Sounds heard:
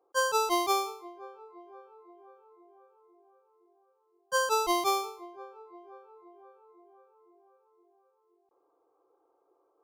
ringtone, telephone, alarm